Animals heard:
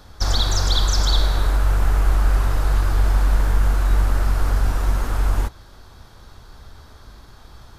Ovenbird